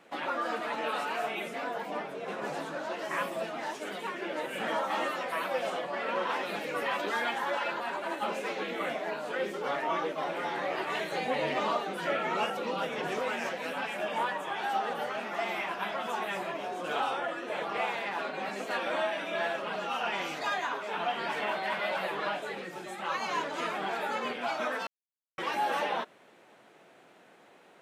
I was at a party tonight and it was incredibly loud in the kitchen. I recorded one full minute with my iPhone. Enjoy.